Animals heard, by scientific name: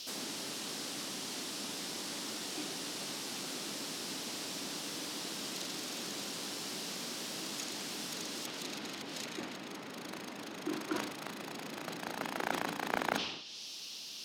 Anelytra tristellata